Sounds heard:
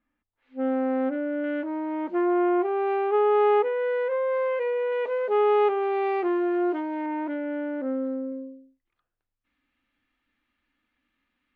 wind instrument and woodwind instrument, musical instrument, music